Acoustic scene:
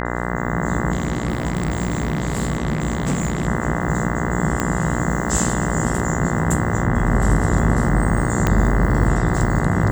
bus